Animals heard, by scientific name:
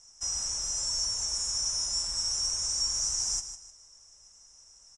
Neotibicen canicularis